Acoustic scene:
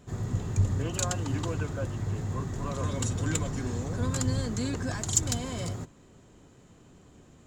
car